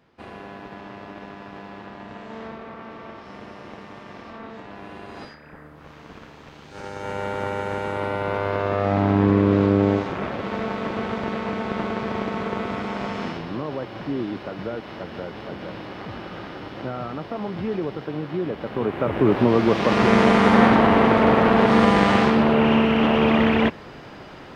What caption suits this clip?
radio fuzz6
Another static radio fuzz.